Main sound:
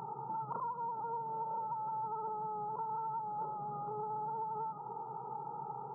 mosquito